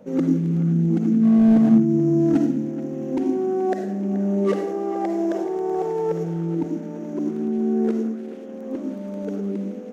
Nord keys 1 Dirty Apollo 13
Nord Lead 2 - 2nd Dump